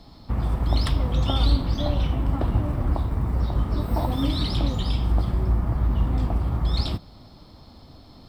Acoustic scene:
park